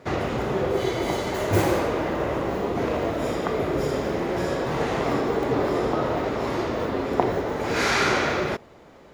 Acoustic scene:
restaurant